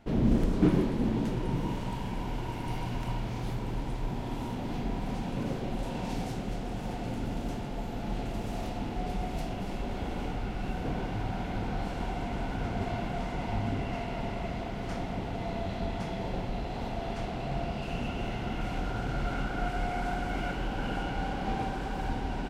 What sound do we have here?
Vaunussa äänimerkki, signaali, 3 x piip, ovet kiinni, lähtö, ajoa, kulutus, tulo asemalle, ulos vaunusta, ovet, äänimerkki, juna lähtee ja etääntyy.
Äänitetty / Rec: Zoom H2, internal mic
Paikka/Place: Suomi / Finland / Helsinki
Aika/Date: 04.03.2014